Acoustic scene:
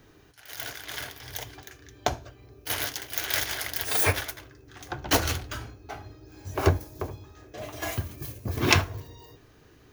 kitchen